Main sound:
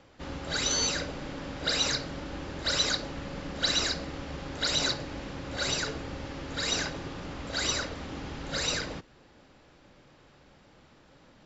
slide rail